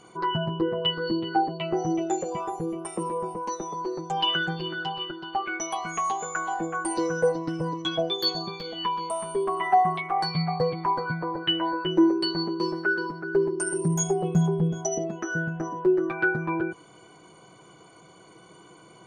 Electro sample.
Created with a sequencer,
I composed the MIDI track.
Date : 2011/05/17
Location: Cesena, Italy.
electro, electronic, music, sample